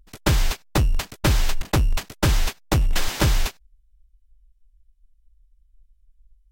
omg-drums-2
Another drum loop! Yay!
thanks for listening to this sound, number 217557